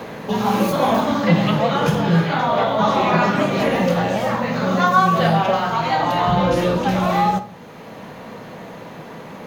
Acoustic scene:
crowded indoor